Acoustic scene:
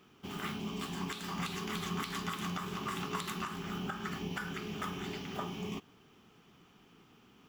restroom